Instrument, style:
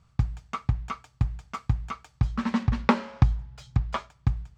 drum kit, latin